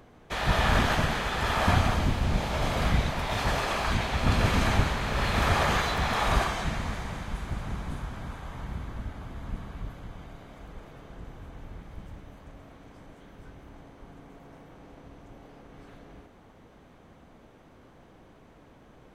Train Passing By 2
A train Passing by Larissa Station (Greece) august night.
pass, rail-way, steam-locomotive, rail, passing, Trains, rail-road, locomotive